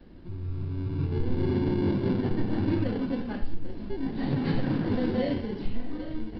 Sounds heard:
laughter, human voice